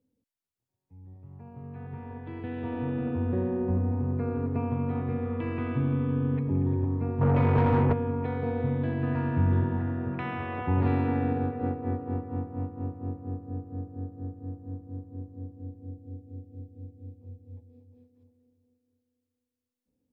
F#add11 moment
A fingerpicked F#add11 chord with tremolo added at the end for suspense.